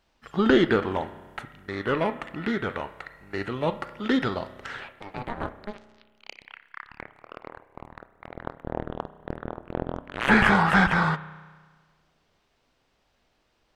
Fourth ironspring all_out Nederland_Lederland Netherlands-Leatherland.
Long sound at the end
homemadevocoder, vocodervice1, 4